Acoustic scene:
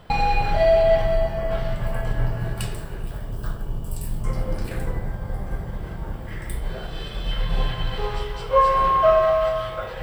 elevator